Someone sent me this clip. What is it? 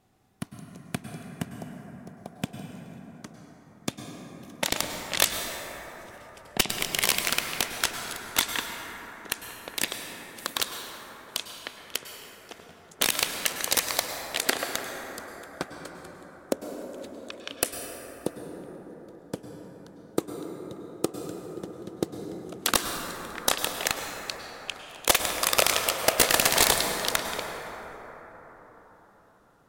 macbook/recordpad
arroowhead ecoshape bottle